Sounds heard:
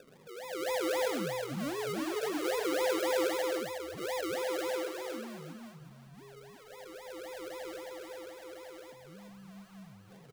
musical instrument, music